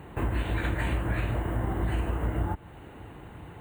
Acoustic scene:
park